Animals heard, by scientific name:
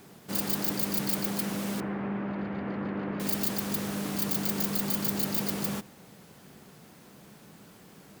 Vichetia oblongicollis